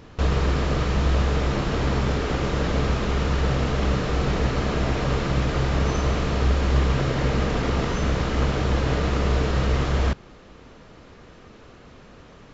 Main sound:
fan